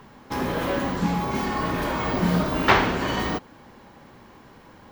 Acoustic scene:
cafe